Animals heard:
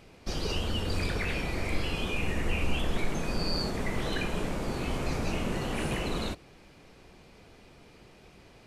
Hawaii Amakihi, Omao, Red-billed Leiothrix